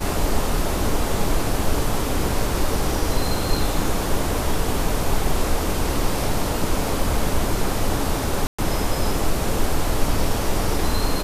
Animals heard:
Black-throated Green Warbler